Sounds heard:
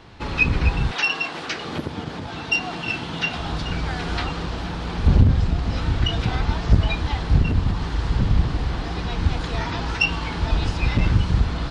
boat and water vehicle, vehicle